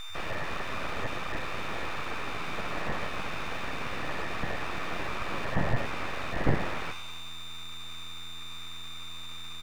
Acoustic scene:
residential area